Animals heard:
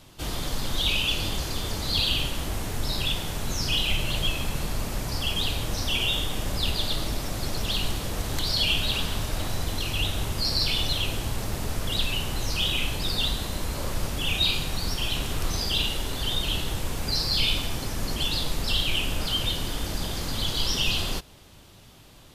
Chestnut-sided Warbler, Eastern Wood pewee, Ovenbird, Red-eyed Vireo